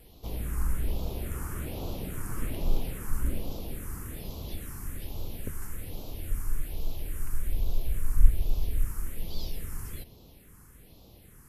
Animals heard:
Hawaii Amakihi